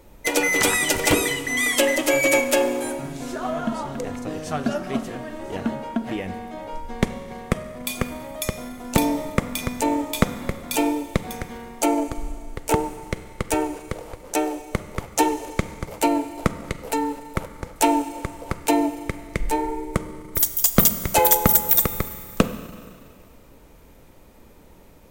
SoundScape RB KarmeleVictorKarla
Soundscape made by pupils at the Ramon Berenguer school, Santa Coloma, Catalunya, Spain; with sounds recorded by pupils at Humpry David, UK; Mobi and Wispelberg, Belgium.
karla, ramon-berenguer, victor, soundscape, karmele